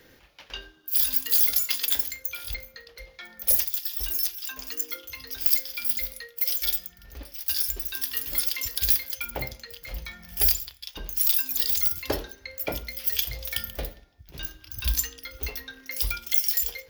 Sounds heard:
footsteps, keychain, phone ringing